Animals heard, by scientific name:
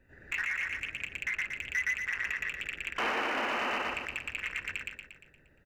Boana bischoffi, Sphaenorhynchus surdus